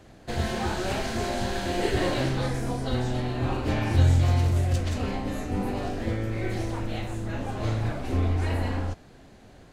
Busy Coffee Shop, Live Acoustic Guitar Music
The interior of a small coffee shop filled with people. Someone plays soothing acoustic guitar in the corner. Children play, students type on their laptops, baristas prepare hot drinks.
coffee, coffee-shop, crowd, guitar, walla